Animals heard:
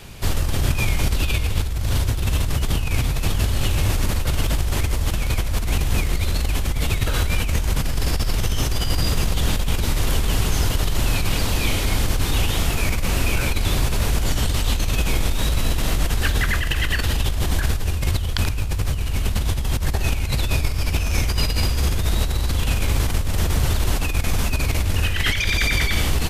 American Robin, Black-throated Green Warbler, Eastern Wood pewee, Red-eyed Vireo, Rose-breasted Grosbeak, Tufted Titmouse